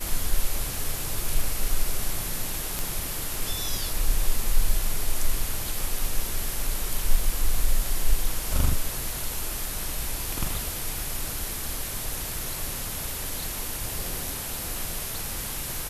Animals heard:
Hawaii Amakihi, House Finch